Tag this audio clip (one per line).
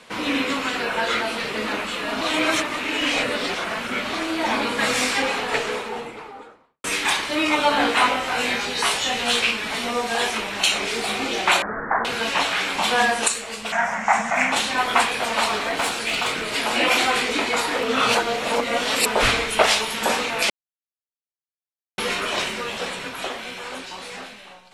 people
field-recording
corridor
poland
hig-heels
steps
voices
court
poznan